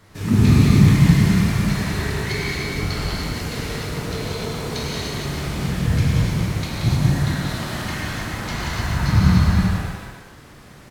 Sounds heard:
wind, ocean, boat and water vehicle, water, vehicle